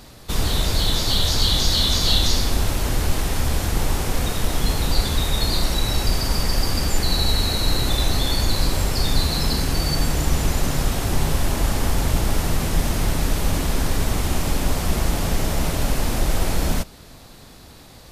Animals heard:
Ovenbird, Winter Wren